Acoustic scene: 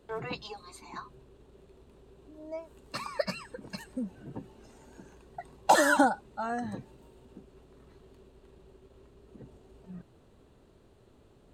car